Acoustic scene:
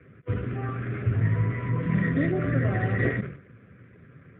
cafe